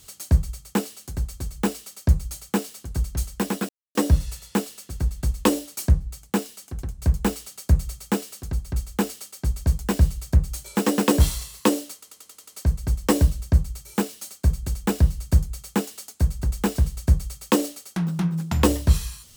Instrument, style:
drum kit, rock